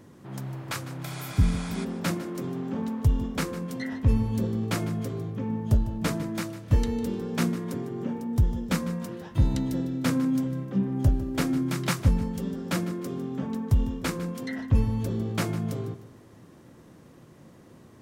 Happy Commercial Music
beat, feelgood, cheerful, rhythmic, music, acoustic-guitar, bright, happy, groovy, garbage, loop, guitar, playful, loops, drum-loop, beats